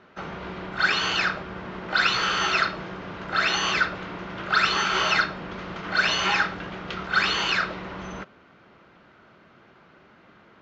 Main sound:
slide rail